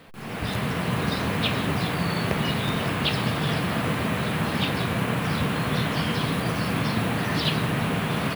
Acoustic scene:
park